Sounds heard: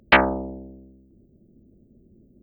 guitar, plucked string instrument, musical instrument, music